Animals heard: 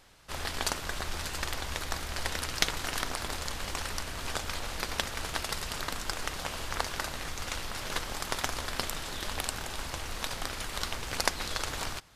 Blue-headed Vireo